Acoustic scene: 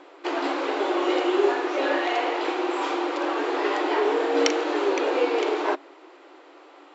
restaurant